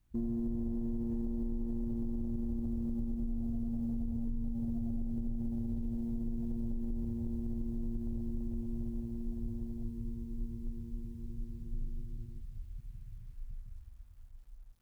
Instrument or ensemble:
grand piano